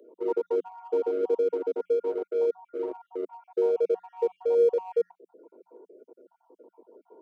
Rhodes volume turned by hand like some waves. Reverb, distortion, echo. These make endless textures.
ambient, atmosphere, dreamy, drone, piano, rhodes